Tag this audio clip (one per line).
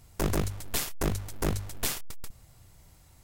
bertill
crushed
destroyed
drums
free
needle
pin